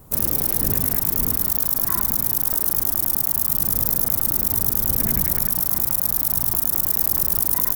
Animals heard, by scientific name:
Conocephalus fuscus